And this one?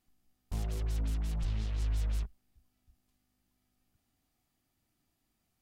BassSynthRight 1 in A
Bass Sample Mono (Right of the Stereo), created with Triton LE 2 Step Bass with LFO.
Bass, Dubstep, LFO